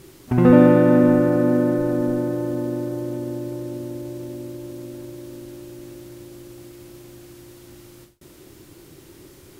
Tape El Guitar 13
Lo-fi tape samples at your disposal.
collab-2, guitar, mojomills, el, vintage, tape, Jordan-Mills, lofi, lo-fi